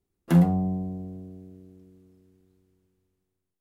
F#2 Guitar Acoustic Slide/Mediator
F#2 played on an acoustic guitar with a slide technique on the left hand and with a mediator for the right hand.
Recorded with a Zoom h2n
mediator, slide, oneshot, nylon-guitar, guitar, asp-course, single-notes, acoustic